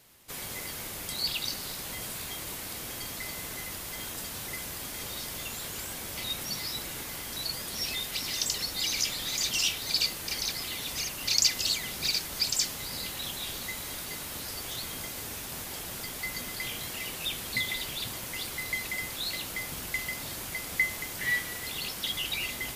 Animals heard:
White-browed Sparrow-Weaver